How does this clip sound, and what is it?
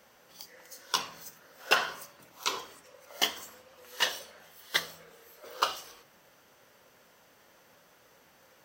pasos subiendo escaleras
sonido pasos escalera grabado en casa
escalera, principal